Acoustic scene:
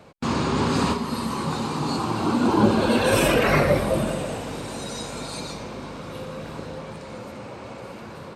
street